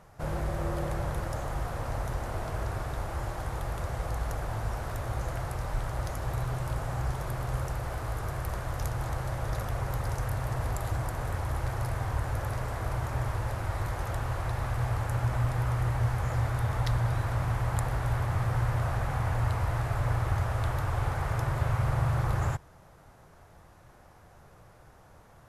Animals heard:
Black-capped Chickadee